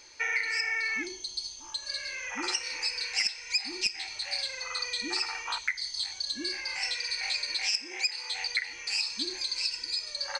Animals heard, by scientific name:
Boana raniceps, Dendropsophus minutus, Dendropsophus nanus, Leptodactylus labyrinthicus, Phyllomedusa sauvagii, Physalaemus albonotatus, Pithecopus azureus, Scinax fuscovarius